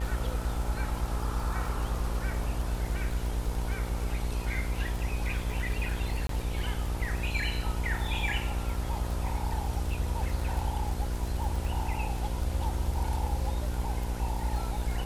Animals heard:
Common Bulbul, White-browed Robin-Chat